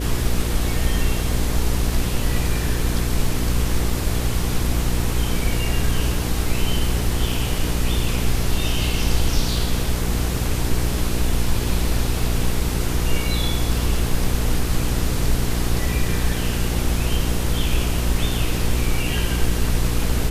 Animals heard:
Ovenbird, Scarlet Tanager, Wood Thrush